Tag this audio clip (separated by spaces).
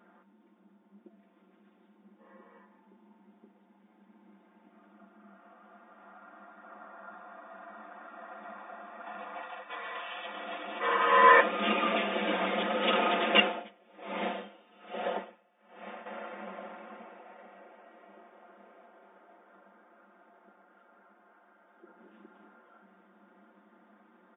Metro Lightrail Field-Recording